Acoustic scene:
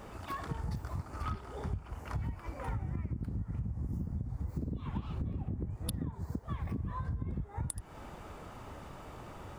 park